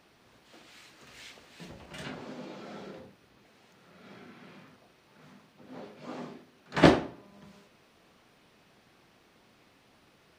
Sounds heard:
wardrobe drawer open close